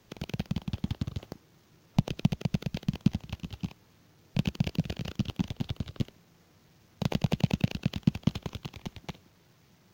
pasoso cucaracha
sound, funny